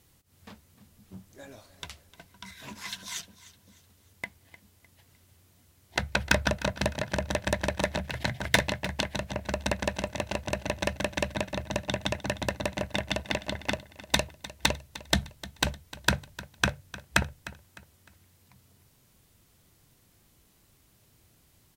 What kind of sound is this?
Fr : Un couteau sur une planche de bois
En : A knife on wood.
Couteau, cuisine, kitchen, knife, wood